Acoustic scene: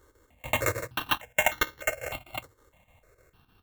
kitchen